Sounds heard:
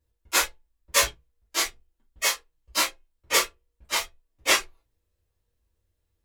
squeak